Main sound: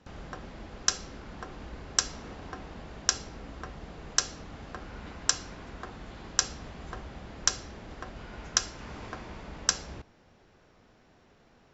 valve